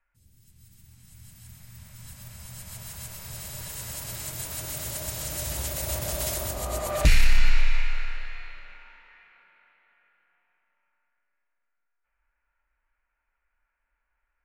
SFX Thrilling Futuristic Build-Up and Hit 1 (Made at Paradise AIR)
I recorded a lot of sounds in the area, and edited them into a series of thrilling sound effects.